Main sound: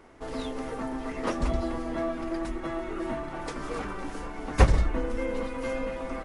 train